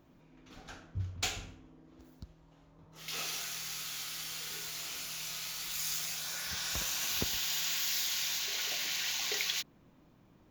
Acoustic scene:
restroom